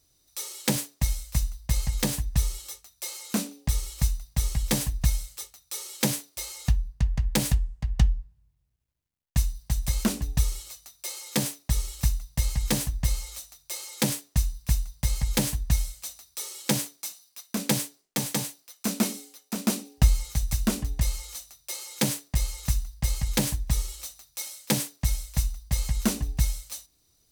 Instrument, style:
drum kit, hiphop